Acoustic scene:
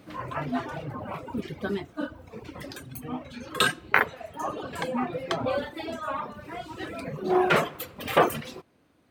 restaurant